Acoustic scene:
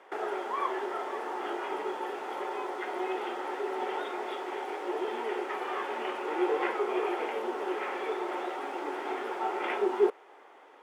park